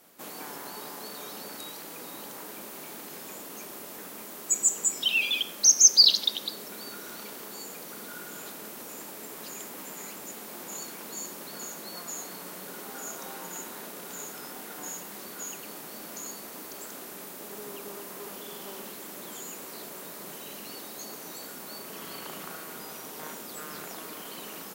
20151113 04.forest.bell
Natural ambiance with singing birds, buzzing insects, a distant sheep bell (you must pay atention). Recorded at 1000 m above the sea on Sierra de las Nieves Natural Park, near Ronda (S Spain), during an unusually warm autumn. Sennheiser MKH60 + MKH30 into Shure FP24 preamplifier, PCM M10 recorder. Decoded to Mid-side stereo with free Voxengo VST plugin
ambiance, autumn, birds, field-recording, forest, insects, mountains, nature, south-spain